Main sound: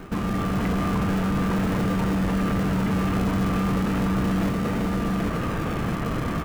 pump